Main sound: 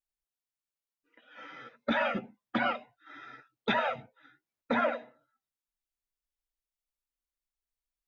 cough